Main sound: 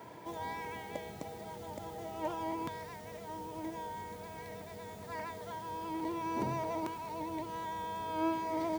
mosquito